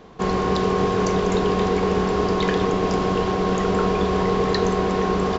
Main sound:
pump